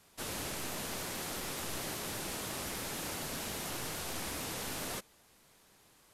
white noise with some low frequencies
White noise with wide range of spectrum
noise, white, white-noise